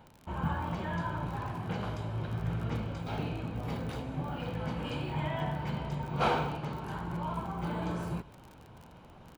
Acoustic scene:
cafe